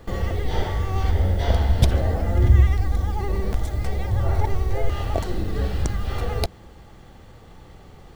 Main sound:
mosquito